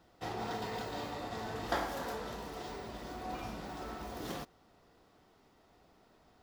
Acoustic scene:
cafe